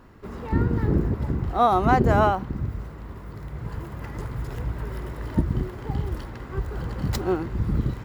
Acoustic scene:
residential area